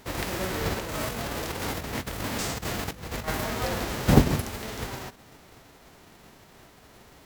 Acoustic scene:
subway station